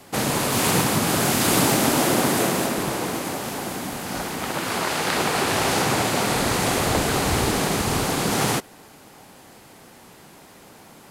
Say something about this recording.
San Simeon Beach at Midnight 2
Taken at the Pacific ocean shore.